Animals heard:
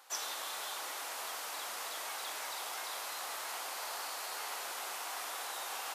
Black-capped Chickadee, Ovenbird